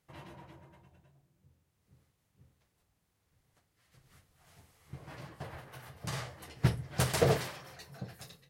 Coat hangers dropped on a hardwood floor. Recorded with a Zoom H1.
clothes, Foley-recording, indoors